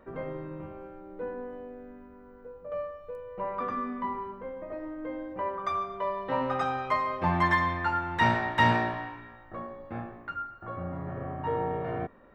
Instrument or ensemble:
solo piano